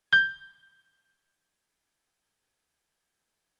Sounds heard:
piano, keyboard (musical), musical instrument, music